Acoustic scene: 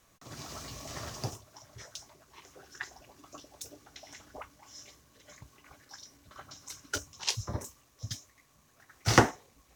kitchen